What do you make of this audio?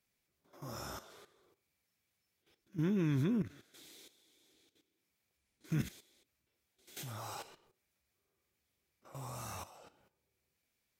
AS012949 admiration
voice of user AS012949
admiration, respect, wordless, esteem, human, favor, male, vocal, man, regard, voice